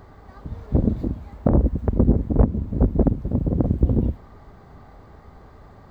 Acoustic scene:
residential area